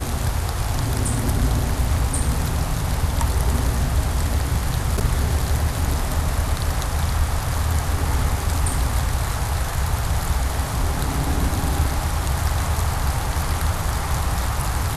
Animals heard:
unidentified bird